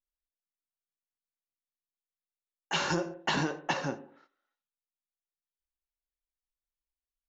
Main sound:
cough